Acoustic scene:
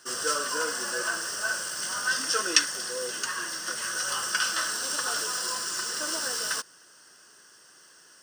restaurant